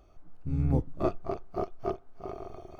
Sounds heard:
laughter, human voice